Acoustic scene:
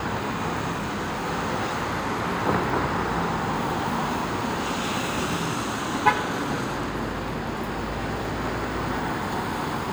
street